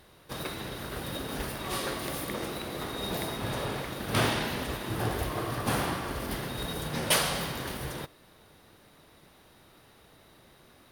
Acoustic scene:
subway station